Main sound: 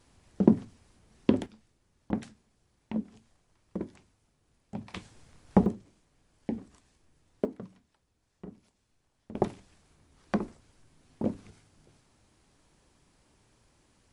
footsteps